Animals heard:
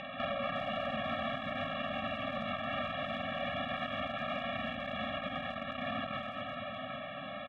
American Crow, Black-throated Green Warbler